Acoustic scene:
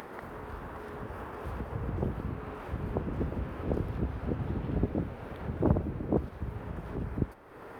residential area